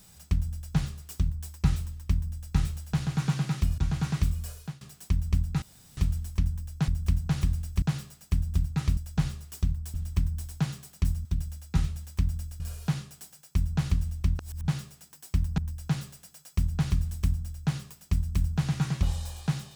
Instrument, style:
drum kit, rock